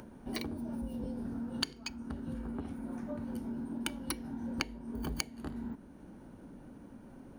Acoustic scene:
kitchen